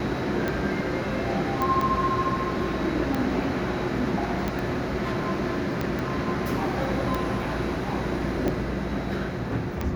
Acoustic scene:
subway